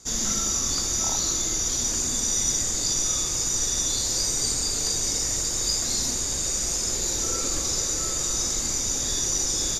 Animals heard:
Buckley's Forest-Falcon